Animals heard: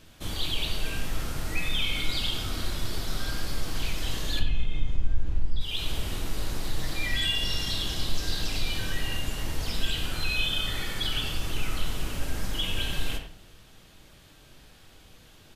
American Crow, Black-and-white Warbler, Ovenbird, Red-eyed Vireo, Wood Thrush